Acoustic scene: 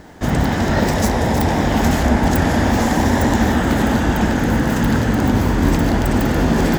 street